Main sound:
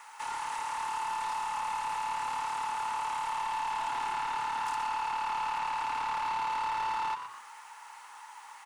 insect buzz